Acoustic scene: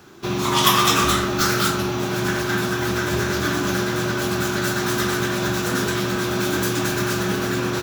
restroom